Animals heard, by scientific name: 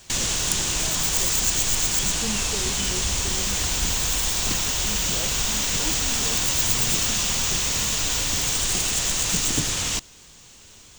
Pseudochorthippus parallelus